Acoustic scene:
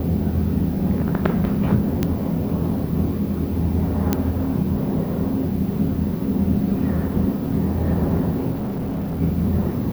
elevator